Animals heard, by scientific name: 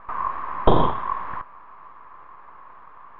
Leptophyes punctatissima